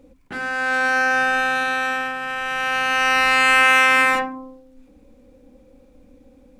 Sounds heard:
bowed string instrument, musical instrument, music